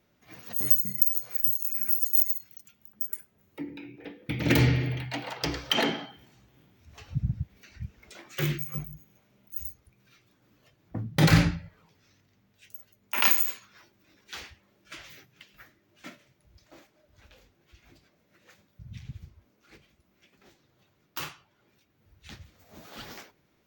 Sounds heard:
door open close, footsteps, keychain, light switch